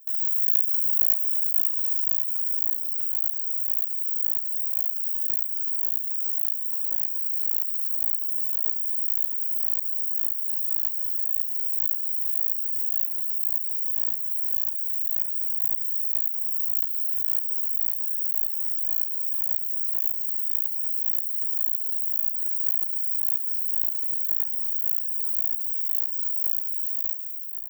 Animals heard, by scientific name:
Metrioptera prenjica